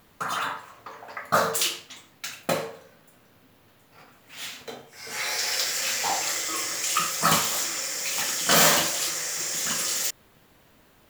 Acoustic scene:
restroom